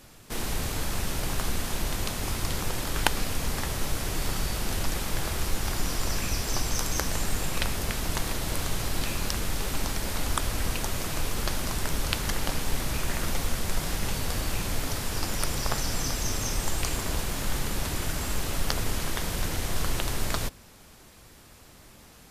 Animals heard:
Black-throated Green Warbler, Blackburnian Warbler, Golden-crowned Kinglet